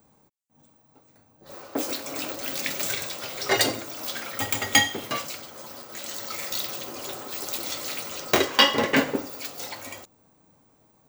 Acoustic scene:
kitchen